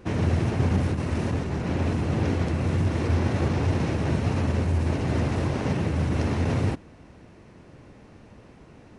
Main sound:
wind